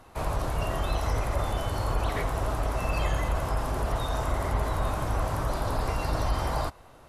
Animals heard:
Gray Catbird, Wood Thrush